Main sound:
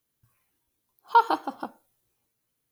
laughter